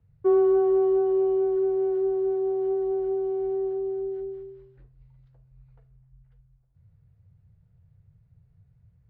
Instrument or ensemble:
tenor saxophone